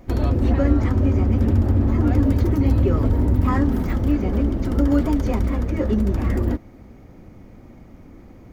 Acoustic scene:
bus